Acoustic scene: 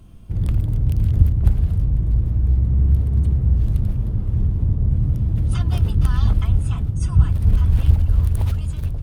car